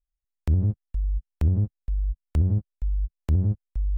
I made a track called Simple way to Rock, and i want to share the bass of that project, could be good to another producers or deejays
Bass, Vodka, Tech, Beatz, Minimal